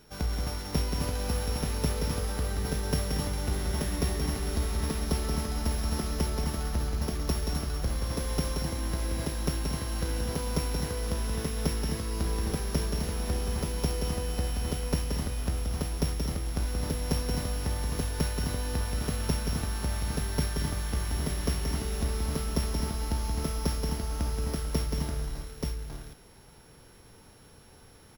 electro pop melody to remember 001.
Synths:Ableton live,Kontakt,Silenth1.
melody, pop, remember